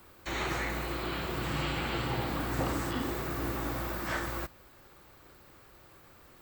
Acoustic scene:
elevator